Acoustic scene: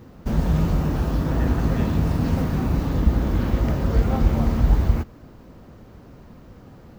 park